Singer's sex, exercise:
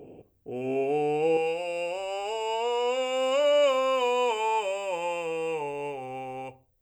male, scales